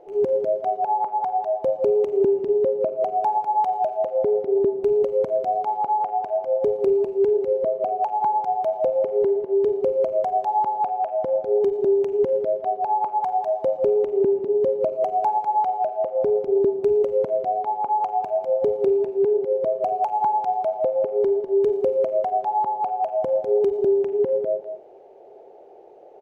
Ascending and descending frequencies 05 - Reverb
Created using Audacity
200ms intervals